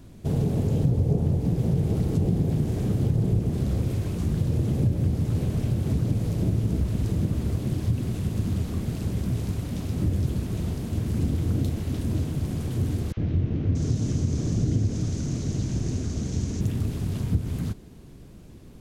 Galician Storm
h4n X/Y
ambience, rain, galiza, thunder, bird, storm, wind